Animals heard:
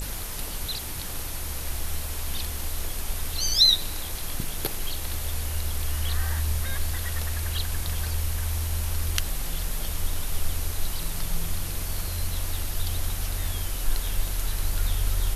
Erckel's Francolin, Eurasian Skylark, Hawaii Amakihi, House Finch